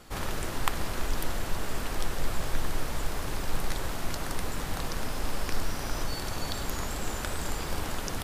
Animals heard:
Black-throated Green Warbler, Blackburnian Warbler, Golden-crowned Kinglet